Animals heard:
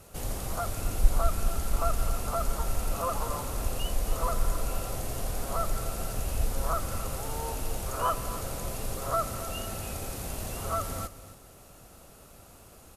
Canada Goose